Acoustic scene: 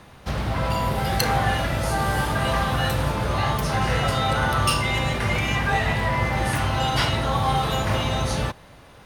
restaurant